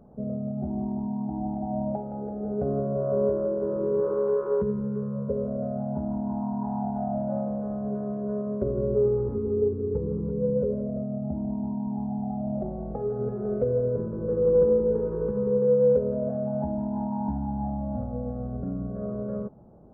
Piano Ambiance 9 - [90bpm - Loopable]
Ambiance, Drums, Sound-Design